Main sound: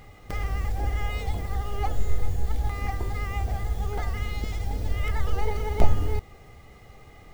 mosquito